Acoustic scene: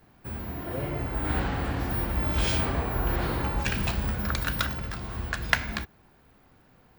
cafe